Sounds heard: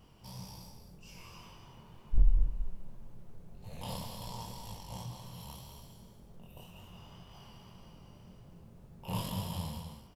breathing, respiratory sounds